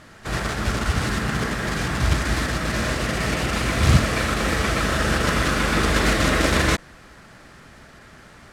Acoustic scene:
residential area